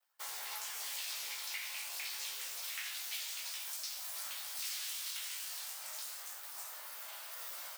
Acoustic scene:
restroom